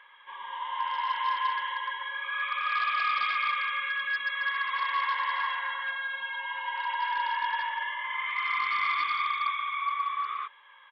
This is my ghost opera sound it is perfect for a movie that is haunted.